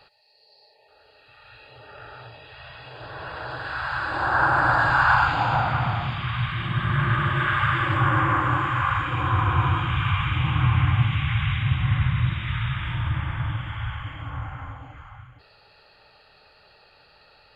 Ghostly screams and voices passing by.
creepy, scary, unearthly, voices